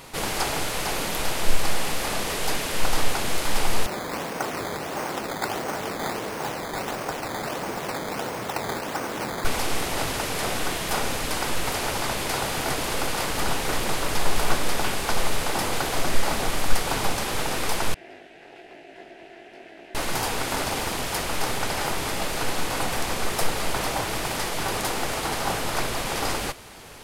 A rain & thunder lightning close & cars sirens loop
close, cars, lightning, weather, loop, storm